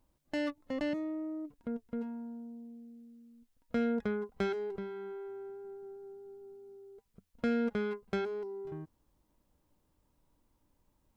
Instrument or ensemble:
acoustic guitar